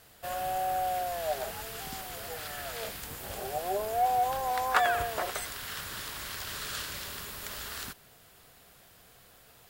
20100910.deer.watchers
inside a car, someone (Gustavo) takes pictures of roaring male Red-deer at Donana National Park (S Spain). The camera was a Nikon D300 with telephoto lens. Sennheiser MKH30 + MKH60 into Shure FP24 preamp, Olympus LS10 recorder. Decoded to mid-side stereo with free Voxengo VST plugin.
photography, field-recording, safari, nikon, shutter, camera, red-deer, male, nature, donana, rut, sex, roaring